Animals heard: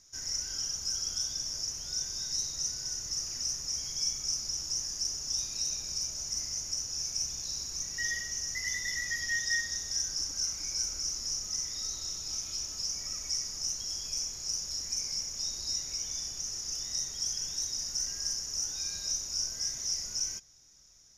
Barred Forest-Falcon, Black-faced Antthrush, Collared Trogon, Fasciated Antshrike, Hauxwell's Thrush, Piratic Flycatcher, Undulated Tinamou, Yellow-margined Flycatcher, unidentified bird